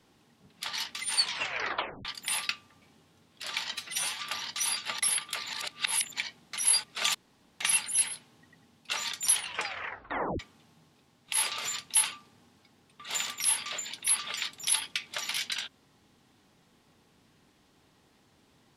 A bunch of squeaky metal sounds I made with a metal cart to accompany swinging objects in a short animation project.
Recorded in Audacity using the stock mic in a 2010 MacBook Pro.